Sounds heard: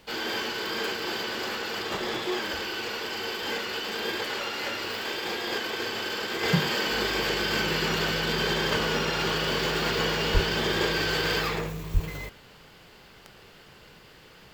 coffee machine, microwave